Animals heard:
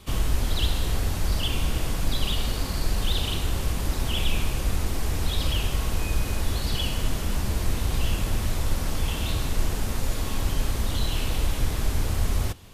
Hermit Thrush, Pine Warbler, Red-eyed Vireo